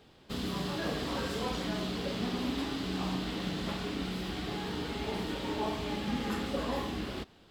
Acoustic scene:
restaurant